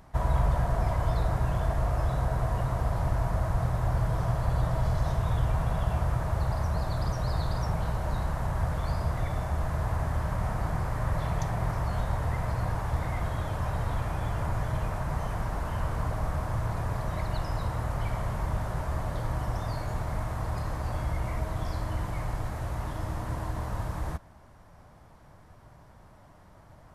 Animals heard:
Common Yellowthroat, Gray Catbird, Veery